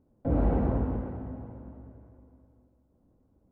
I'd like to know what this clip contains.
FM weapon sound
missile, gun